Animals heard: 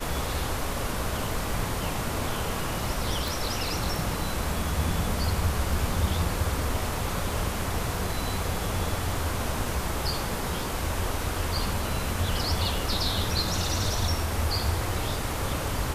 Dusky Flycatcher, MacGillivray's Warbler, Mountain Chickadee, Spotted Towhee, Steller's Jay, Western Tanager